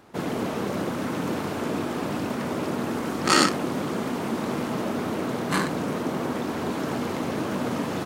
Sound of a Penguin at Brown Bluff - Antarctica Peninsula, recorded with Shotgun Microphone (Schoeps)
Brown, Antarctica, Field-Recording, Penguin, Peninsula, Bluff